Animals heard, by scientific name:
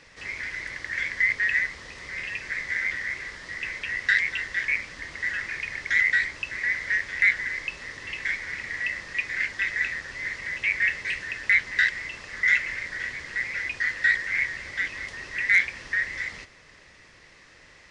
Boana bischoffi, Leptodactylus latrans, Sphaenorhynchus surdus